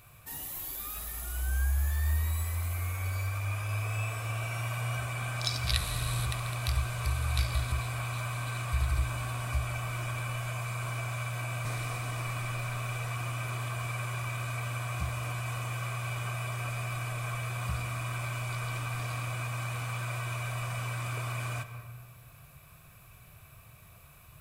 Seagate Barracuda 7200.14 - Slow Spinup - FDB
A Seagate hard drive manufactured in 2012 close up; spin up, writing, spin down.
This drive has 3 platters.
(st3000dm001)